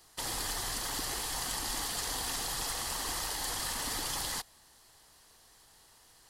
Cascading Water #1
Water Feature at Uni
field-recording, fountain, water